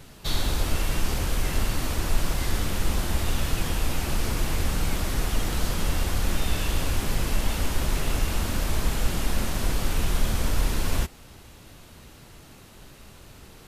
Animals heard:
Blue Jay, Ovenbird